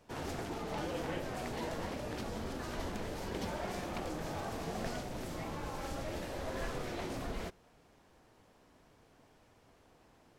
footsteps large crowd int metro subway steps good smooth movement Montreal, Canada
crowd, large